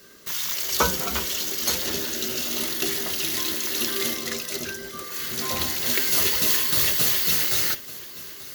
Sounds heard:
cutlery dishes, phone ringing, running water